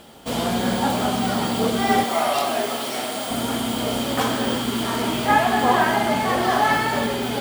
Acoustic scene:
cafe